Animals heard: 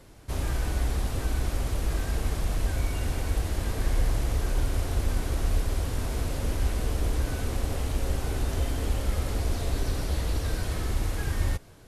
American Crow